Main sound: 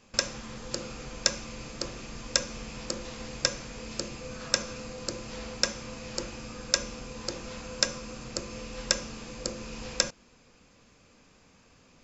valve